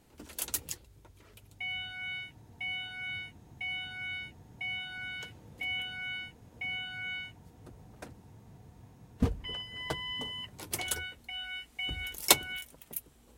Ford Escape electronic noises
Sound of the interior electronic noises turning on and off in a Ford escape.
bong, Car-lights, Car-noise, Ding, electronics